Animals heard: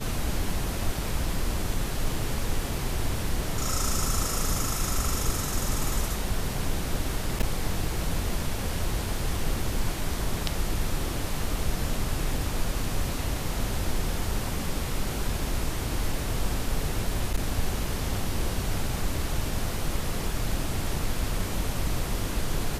Red Squirrel